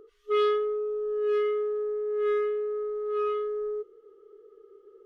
Clarinet - Gsharp4 - bad-dynamics-tremolo
Part of the Good-sounds dataset of monophonic instrumental sounds.
instrument::clarinet
note::Gsharp
octave::4
midi note::56
good-sounds-id::828
Intentionally played as an example of bad-dynamics-tremolo